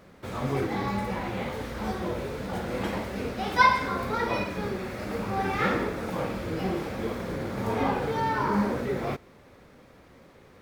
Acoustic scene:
crowded indoor